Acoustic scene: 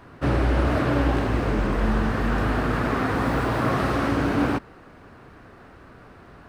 residential area